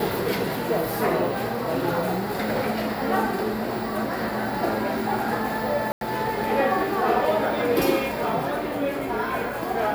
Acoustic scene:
cafe